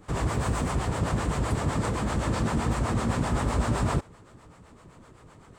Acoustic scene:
street